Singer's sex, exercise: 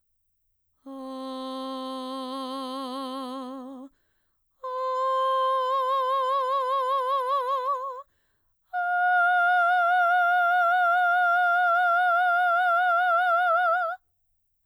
female, long tones